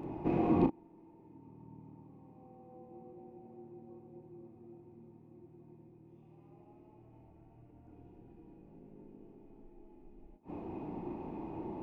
ambience music suitable for horror scenes
horror, omen